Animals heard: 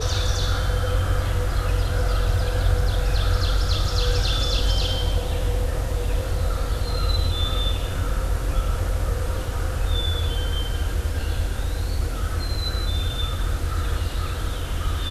American Crow, Black-capped Chickadee, Ovenbird, Red-eyed Vireo